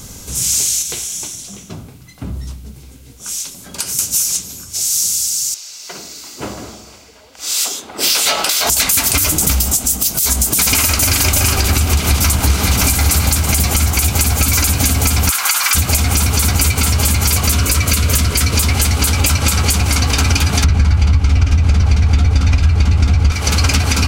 Tractor Wallis Cub 1915
Sounds from the engine of a Wallis Cub,
recorded on February, 19th 2015,
at Traktormuseum in Uhldingen at Lake Constance / Germany
Wallis Cub facts:
Year: 1915
Engine: 4 Cylinder, 12919ccm, 44 Horsepower
Weight: 3797kg
(one of only 6 existing machines worldwide)
field-recording, wallis, agriculture, tractor, walliscub, museum, engine, traktormuseum